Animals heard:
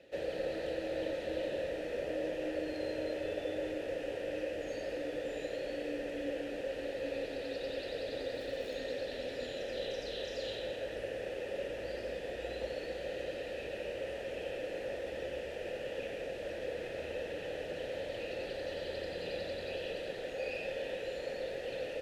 Black-capped Chickadee, Brown Creeper, Eastern Wood pewee, Ovenbird, Pine Warbler, Scarlet Tanager